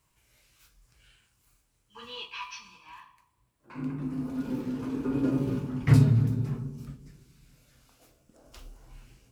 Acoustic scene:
elevator